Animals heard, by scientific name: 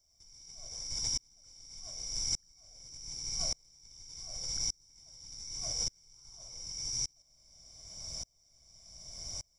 Boana albopunctata, Physalaemus cuvieri